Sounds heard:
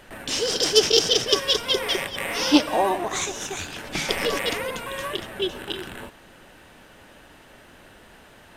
laughter, human voice